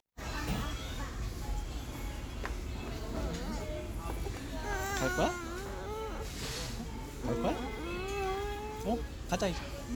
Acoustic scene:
restaurant